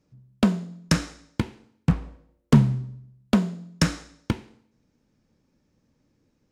congas, ethnic drums, grooves